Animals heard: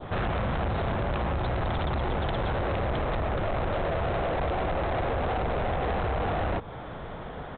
Song Sparrow